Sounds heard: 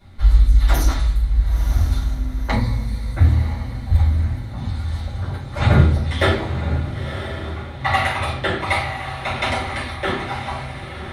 footsteps, keyboard typing, window open close